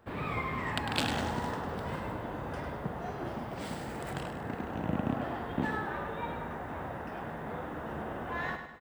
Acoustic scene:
residential area